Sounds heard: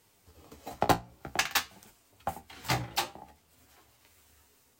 microwave